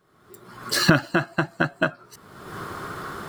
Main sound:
laughter